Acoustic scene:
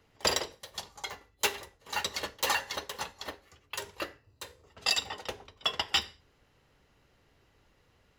kitchen